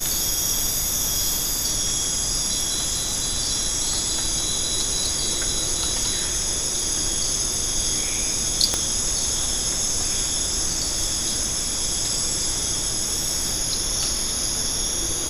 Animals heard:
Buff-throated Woodcreeper